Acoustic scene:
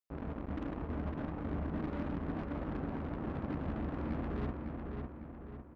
bus